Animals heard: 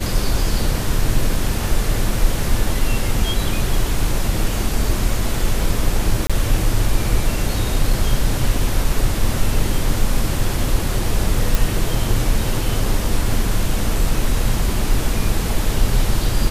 Hermit Thrush, Ovenbird